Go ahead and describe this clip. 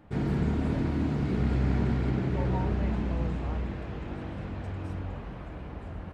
Nashville Streets
On-site recording of streets in downtown Nashville, TN.
ambience, city, field-recording